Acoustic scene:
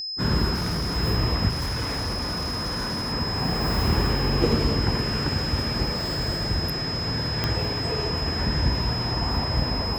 street